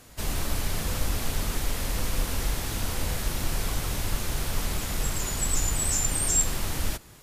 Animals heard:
Blackburnian Warbler